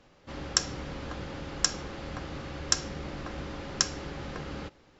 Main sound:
valve